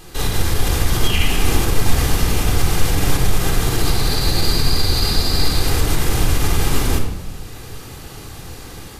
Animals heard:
Mourning Warbler, Pine Warbler, Veery